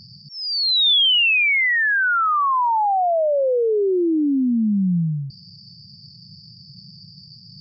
Cartoon Falling Whistle
A cartoon-ish falling sound created by me in Chiptone.